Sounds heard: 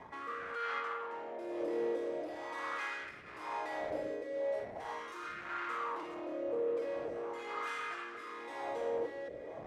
harp, musical instrument, music